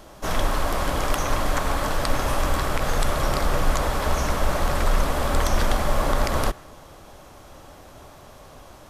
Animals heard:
Red Squirrel